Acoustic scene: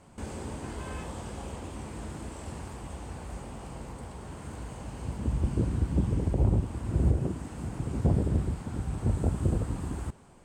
street